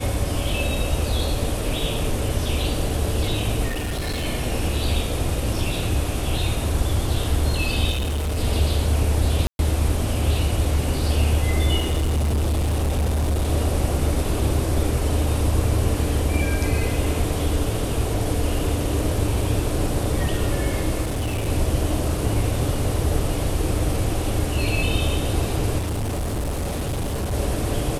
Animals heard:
Red-eyed Vireo, Wood Thrush